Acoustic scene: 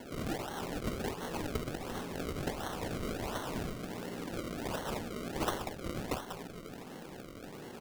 kitchen